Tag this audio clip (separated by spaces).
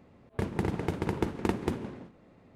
firecrackers bomb firework fire fire-works rockets